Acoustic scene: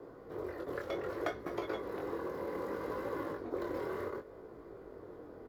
kitchen